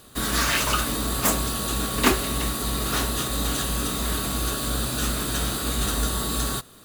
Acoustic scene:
kitchen